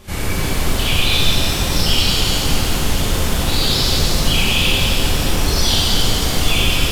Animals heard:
Black-throated Green Warbler, Red-eyed Vireo, Scarlet Tanager, White-breasted Nuthatch